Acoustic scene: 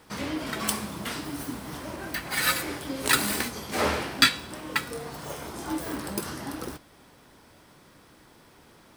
restaurant